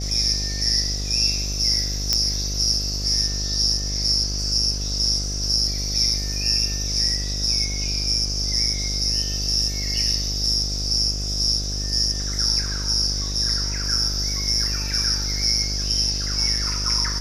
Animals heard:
Gray Antbird, Hauxwell's Thrush, Thrush-like Wren, unidentified bird